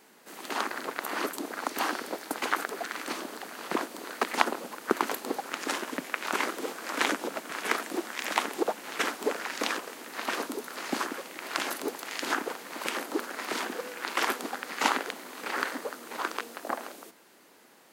sound of footsteps on gravel. RodeNT4>iRiverH120(Rockbox)/ pasos sobre grava